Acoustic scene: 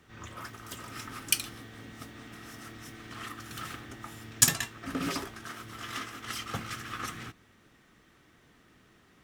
kitchen